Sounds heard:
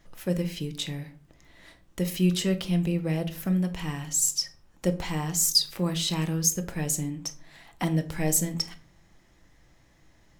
female speech and woman speaking, speech, human voice